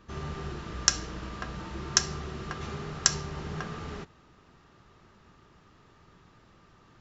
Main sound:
valve